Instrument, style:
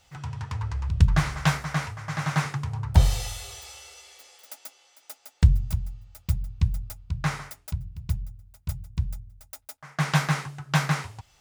drum kit, hiphop